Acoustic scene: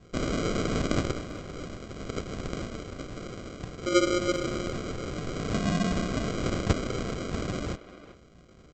subway station